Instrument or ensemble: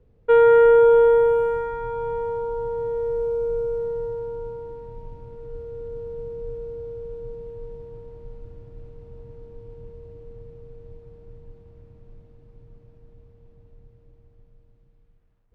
grand piano